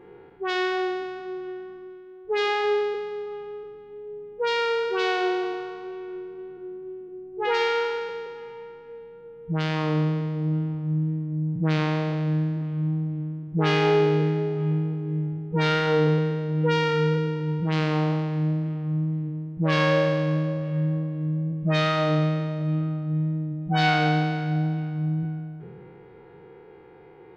Flutter wave melody
a Flutter Wave synth created on a MIDI keyboard
to use just show me in comments
Electro, melody, Pop